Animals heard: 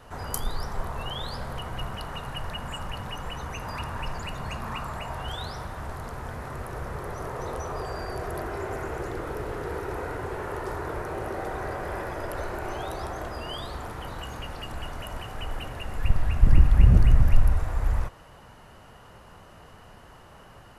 Northern Cardinal, Song Sparrow